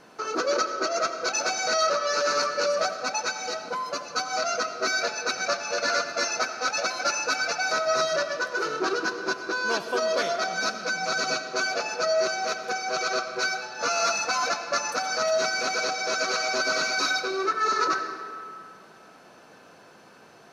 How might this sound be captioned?
Lu Xun Park Harmonica - Shanghai
Lu Xun Park in the Hongkou area of Shanghai is the traditional place for aspiring musicians to gather and practice. Recorded here is a fine example of harmonica playing, Shanghai, People's Republic of China.
practice, musician, echo